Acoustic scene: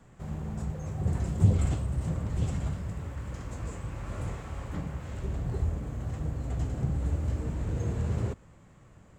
bus